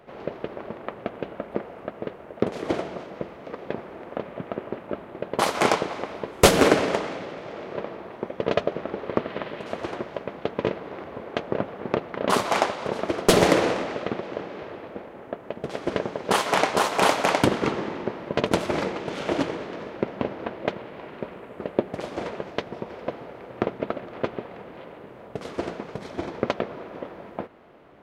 Recorded with the zoom recording device on New Year's Eve 01.01.2019 in Hessen / Germany. A firework in a small town.
cinematic, drone, strikes, New-Years-Eve, boom, film, dark, soundscape, dramatic, bangers, ambient, suspense, movie, horror, background-sound, atmosphere, Rockets, ambience, firework, shot, mood, blasts, background, cannon, guns, hollywood